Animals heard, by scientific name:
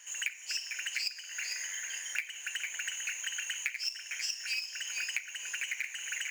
Dendropsophus minutus, Leptodactylus podicipinus, Pithecopus azureus